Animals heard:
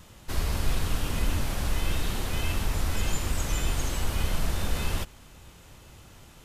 Blackburnian Warbler, Red-breasted Nuthatch, Red-eyed Vireo